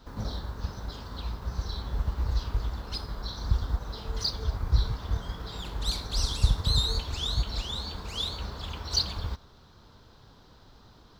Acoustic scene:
park